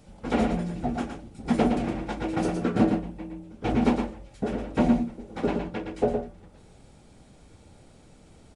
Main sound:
washing machine